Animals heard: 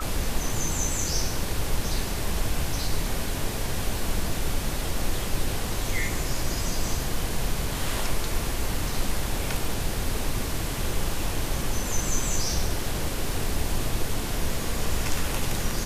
American Redstart, Least Flycatcher